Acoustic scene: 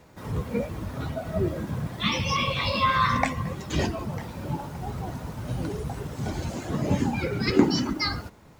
residential area